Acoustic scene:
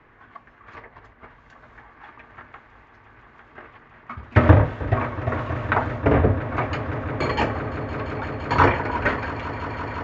kitchen